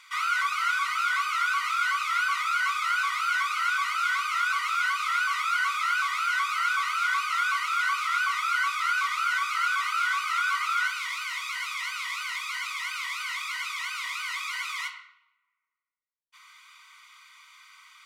Alarm sound created with operator in ableton live